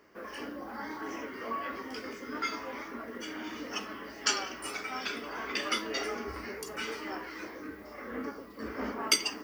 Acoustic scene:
restaurant